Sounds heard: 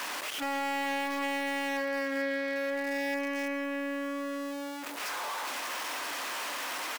wind instrument and woodwind instrument, musical instrument, music